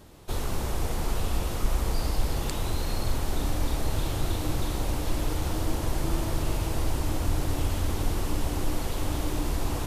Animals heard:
Eastern Wood pewee, Ovenbird